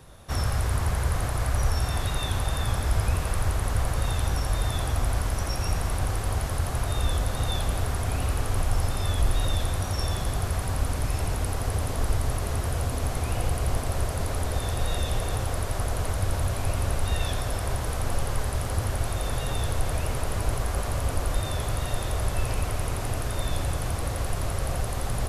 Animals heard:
Blue Jay, Red-winged Blackbird